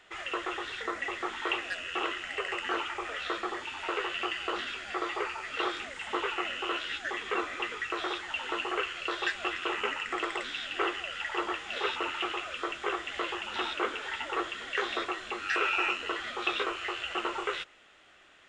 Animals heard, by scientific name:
Boana bischoffi, Boana faber, Dendropsophus nahdereri, Elachistocleis bicolor, Leptodactylus latrans, Physalaemus cuvieri, Scinax perereca, Sphaenorhynchus surdus